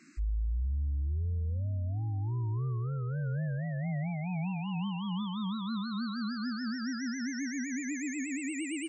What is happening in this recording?
Generated with Cool Edit 96. Sounds like a UFO taking off.